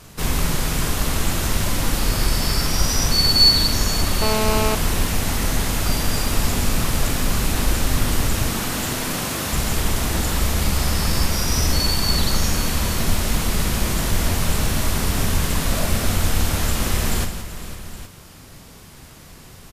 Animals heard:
Black-throated Green Warbler